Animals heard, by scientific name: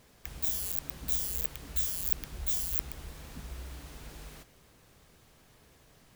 Isophya kraussii